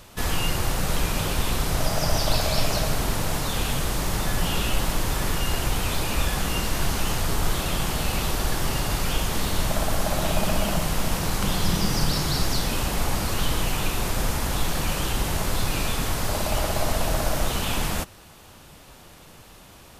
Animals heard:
Chestnut-sided Warbler, Red-eyed Vireo, Unknown Woodpecker